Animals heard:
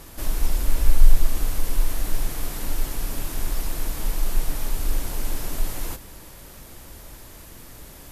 American Pipit